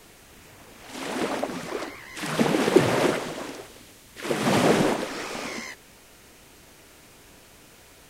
Recorded one wonderful morning at the shores of Lake Issyk Kul, Kyrgyzstan. Three hours from its capital Bishkek,
the lake with its little bit salty water and the mountainous landscape is a wonderful place to rest and relax.
Recorded with Sony RH910 Hi-MD recorder and Sony ECM MS907 Stereo Microphone at 120°.
issyk-kul, kyrgyzstan, lake, waves, yssyk-kol